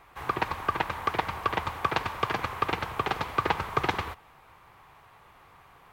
Hevonen ohi, kaviot / Horse passing by galloping on asphalt, hooves clattering
Hevonen laukkaa ohi asfaltilla, kavioiden kopsetta.
Paikka/Place: Suomi / Finland / Kitee, Sarvisaari
Aika/Date: 12.07.1982
Askeleet, Clatter, Field-recording, Finland, Finnish-Broadcasting-Company, Gallop, Galloping, Hevonen, Hooves, Horse, Kaviot, Kopse, Laukata, Laukka, Soundfx, Steps, Suomi, Tehosteet, Yle, Yleisradio